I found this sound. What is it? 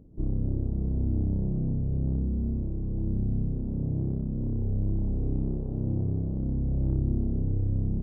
Drone C Simple Tonal [loop]
Needs to be faded in, but otherwise it should properly loop.
Created using Cubase and Retrologue 2.
A simple patch exploring the VSTi's Multi oscillators.
Two oscillators plus a bit of semi-random filter modulation.